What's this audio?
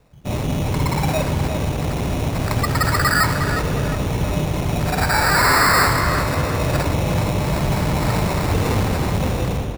Recording of a Black Spider Monkey chattering and screaming. Recorded with a Zoom H2.